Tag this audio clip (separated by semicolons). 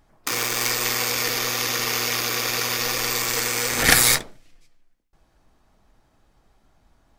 unlock; buzzer; door; ext; apartment